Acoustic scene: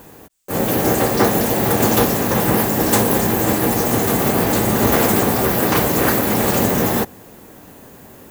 kitchen